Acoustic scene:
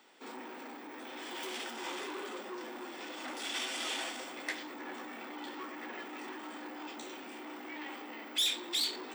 park